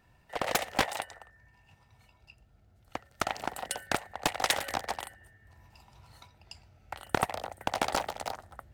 This audio plays dog food poured into a bowl.
Food, Kibble